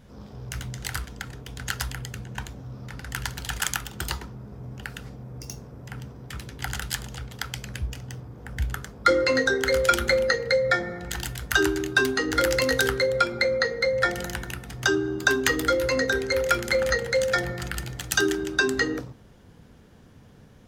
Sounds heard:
keyboard typing, phone ringing